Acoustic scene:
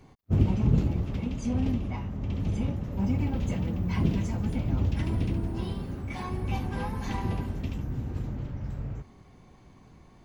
bus